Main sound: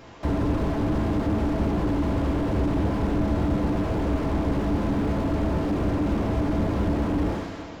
fan